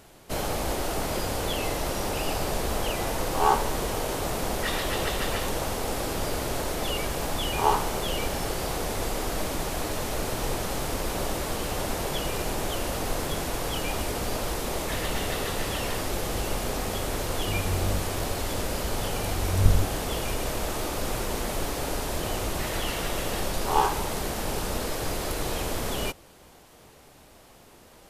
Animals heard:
American Robin, Common Raven, Pacific-slope Flycatcher, Steller's Jay